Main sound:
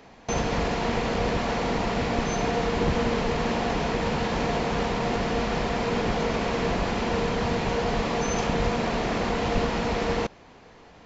fan